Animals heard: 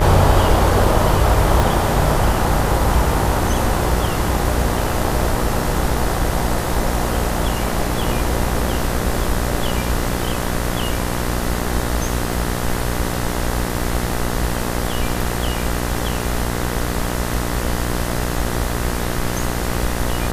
American Robin